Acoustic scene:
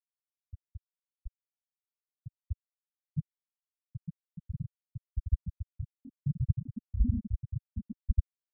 street